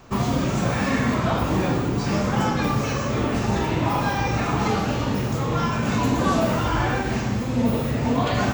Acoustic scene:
crowded indoor